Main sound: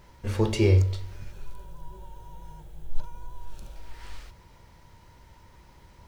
mosquito